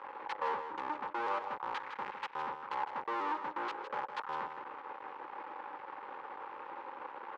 Groove 1-Audio
Made in Ableton with various synths and effects. groove synth fat layer beat phat 124bpm
1, beat, clean, club, dance, deep, dry, filler, groove, heavy, loop, synth